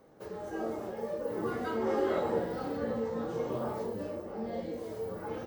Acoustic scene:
crowded indoor